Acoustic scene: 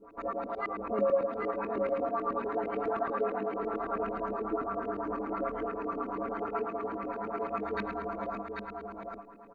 cafe